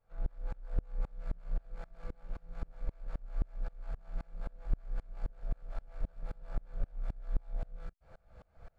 Corentin ANDRÉ SpacePodThrusters OLD
This is an old version, non loopable and was, until now, not licensed properly.
You can find the loopable version under the same name : SpacePodThrusters
Sound designed for a small spaceship in a cartoon.
All processed via VSTi.s and FXs.
Made on 11/05/2018 in Reaper 5.
Have fun !
drive, engine, future, futuristic, fx, machine, motor, sci-fi, scifi, space, spaceship, thrusters, vehicle